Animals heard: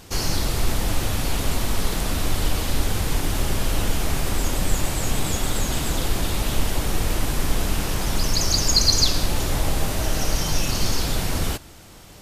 Black-and-white Warbler, Chestnut-sided Warbler